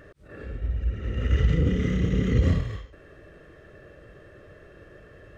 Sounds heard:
animal